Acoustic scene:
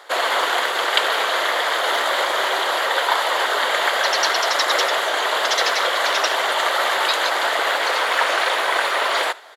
park